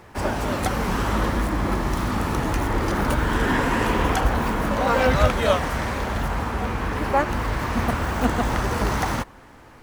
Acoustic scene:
street